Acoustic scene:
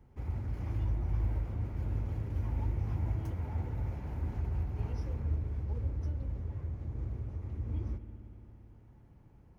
subway